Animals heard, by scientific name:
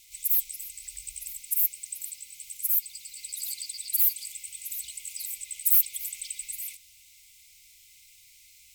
Ephippiger ephippiger